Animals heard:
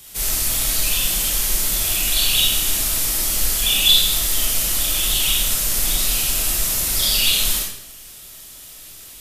Red-eyed Vireo